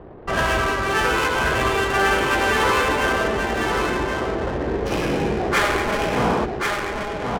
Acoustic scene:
subway station